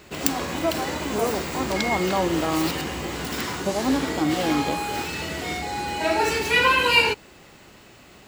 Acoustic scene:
restaurant